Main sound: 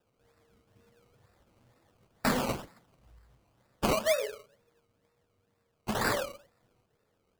sneeze